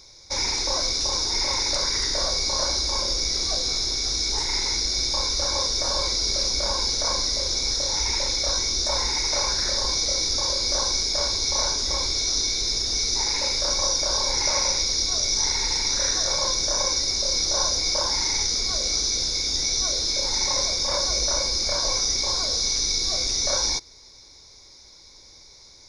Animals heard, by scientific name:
Boana albopunctata, Boana lundii, Physalaemus cuvieri